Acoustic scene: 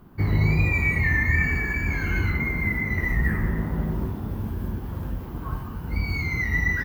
residential area